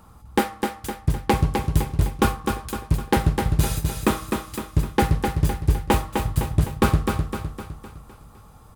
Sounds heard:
drum kit, percussion, musical instrument, music